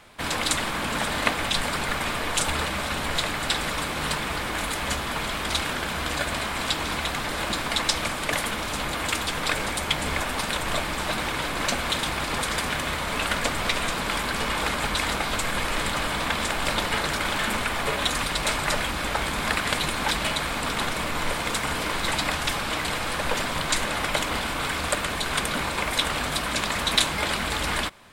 Rain during the night ambiance.